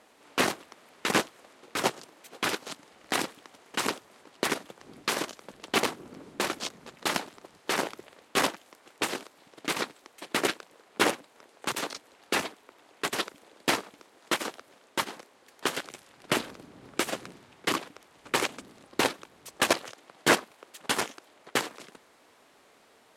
Footsteps Snow 02
Recorded footsteps in the snow using a Zoom H2N and X/Y pickup pattern.